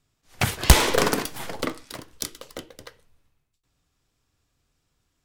flashlight big chunky plastic emergency light fall on gritty concrete cellar floor and bounce and rock close nice impact
rock, plastic, flashlight, fall, impact, cellar, close, concrete, gritty, chunky, bounce, floor, emergency, light, big